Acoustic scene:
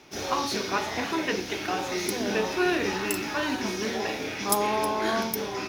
restaurant